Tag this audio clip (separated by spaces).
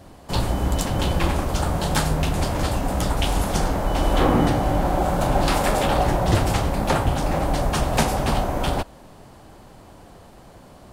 city din keyboard noise office roar rumble thunder work